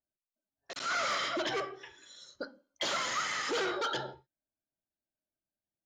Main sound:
cough